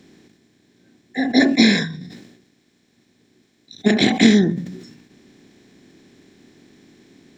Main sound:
throat clearing